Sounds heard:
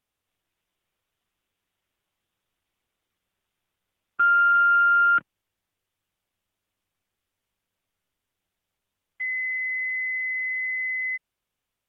telephone, alarm